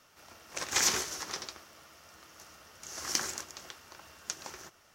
Periódico siendo manipulado